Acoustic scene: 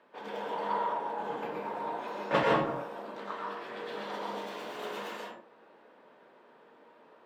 restroom